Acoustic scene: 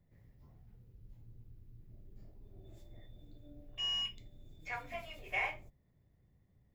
elevator